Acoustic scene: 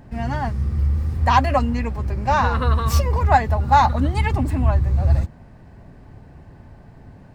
car